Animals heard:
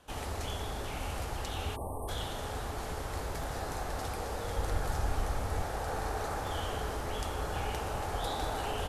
Scarlet Tanager